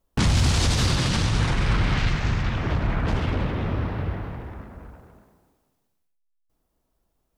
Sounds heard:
explosion